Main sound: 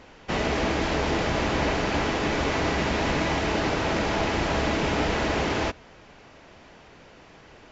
fan